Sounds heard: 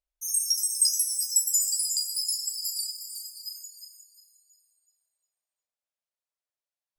chime, bell